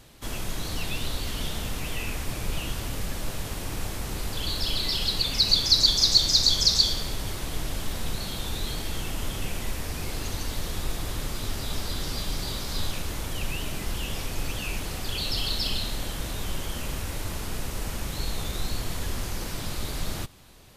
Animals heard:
Eastern Wood pewee, Mourning Warbler, Ovenbird, Scarlet Tanager, Veery, White-throated Sparrow